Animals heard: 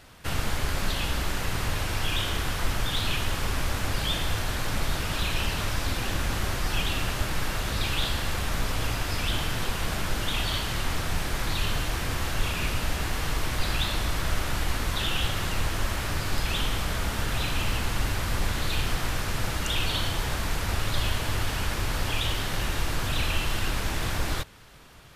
Red-eyed Vireo